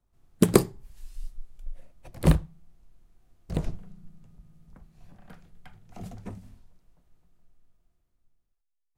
Opening guitar case and taking the guitar
This sound was recorded in my bedroom. It was recorded on May 19th between 12:00 and 13:00 with a Zoom H2 recorder. The sound consists on a guitar case being open and the guitar structure sounds when I picked it up.
box, case, door, Guitar, opening, UPF-CS12